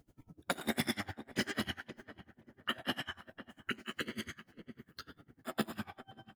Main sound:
throat clearing